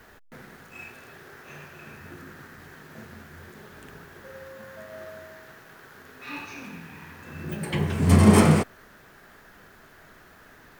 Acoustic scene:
elevator